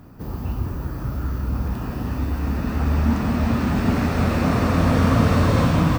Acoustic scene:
residential area